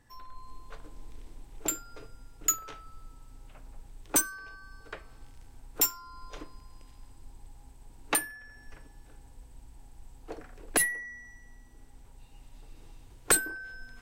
Baby Xylophone
baby, xylophone